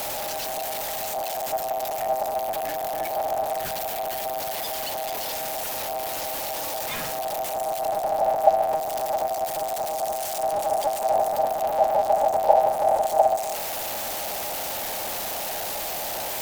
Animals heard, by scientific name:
Chorthippus biguttulus